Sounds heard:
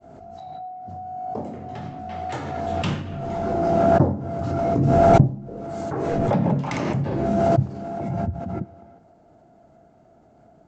bell ringing, door open close, footsteps